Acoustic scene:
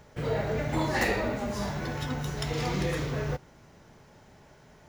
cafe